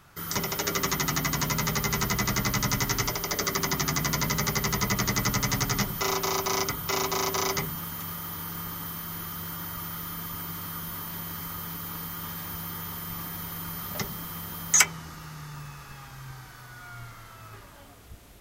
Maxtor Atlas 10K V - 10000rpm - FDB
A Maxtor server hard drive manufactured in 2006 close up; spin up, and spin down.
machine, disk, motor